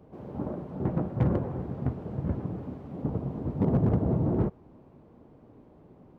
THUNDER Milano
3 massive Thunders recorded in Milano with Sennheiser short-gun and Zoom.
i like them so much so i like to share them.
enjoy
F.
rain, rumble, Thunder